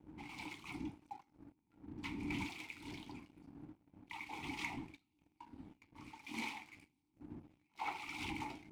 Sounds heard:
bathtub (filling or washing), water, liquid, domestic sounds and home sounds